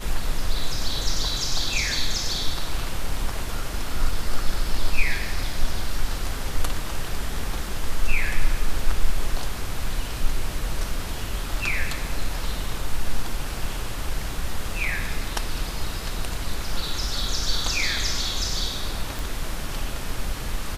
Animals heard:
Ovenbird, Pine Warbler, Veery